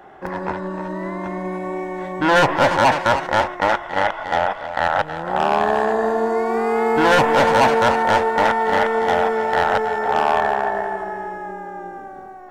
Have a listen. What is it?
moan7 ECHO TRIPLE DEMON CACKLE
moan 7 has a blend of moaning pitches with a demon cackle, blended and edited in audiocity by Rose queen of scream.